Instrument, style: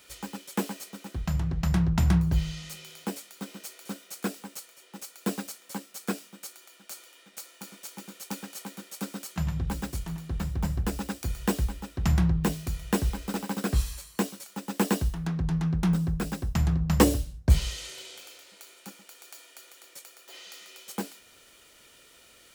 drum kit, jazz